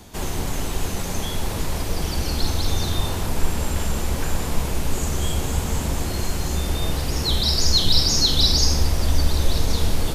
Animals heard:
Black-and-white Warbler, Black-capped Chickadee, Chestnut-sided Warbler, Common Yellowthroat